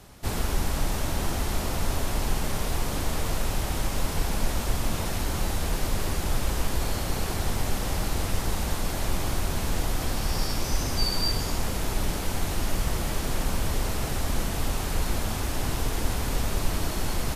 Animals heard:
Black-throated Green Warbler